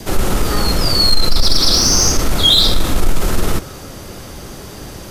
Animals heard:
Black-throated Blue Warbler, Blue-headed Vireo